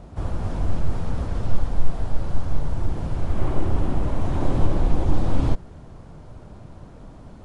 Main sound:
waves